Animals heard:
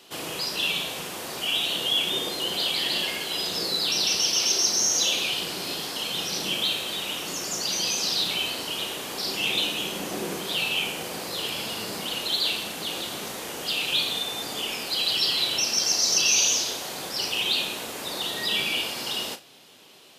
Black-throated Blue Warbler, Chestnut-sided Warbler, Hermit Thrush, Pine Warbler, Red-eyed Vireo